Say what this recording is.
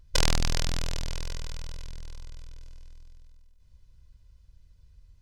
This is a sample of electronic interference. It was created using the electronic VST instrument Micro Tonic from Sonic Charge. Ideal for constructing electronic drumloops...